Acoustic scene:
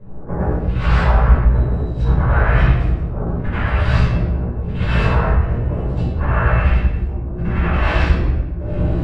subway station